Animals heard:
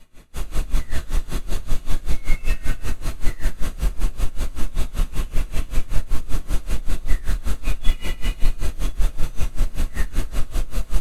Eastern Wood pewee, Veery, Wood Thrush